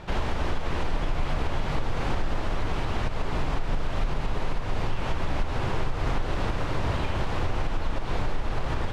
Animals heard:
Red-eyed Vireo